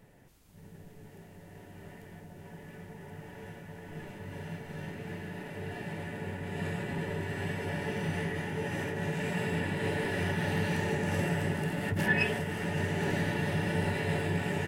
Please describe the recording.
cello played with the bow on the bridge and with muted strings (by the left hand) / variations in bow pressure and partials of the strings (sul ponticello) / crackling rosin / recorded at very close distance with Zoom H4N build in microphones
bow, bridge, cello, noise, alternative